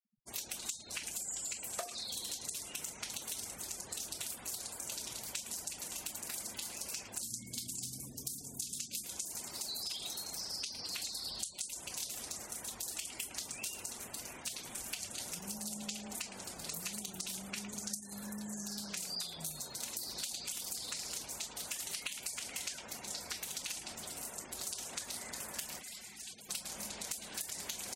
AMB Rain 4824 Se5SP 01
General ambience from a window on a rainy day.
Captured on Se5 matched stereo pair into a Sound Devices 552.
Feline vocals courtesy of Moksha.